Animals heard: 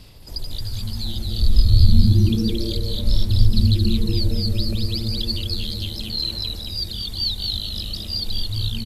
Eurasian Skylark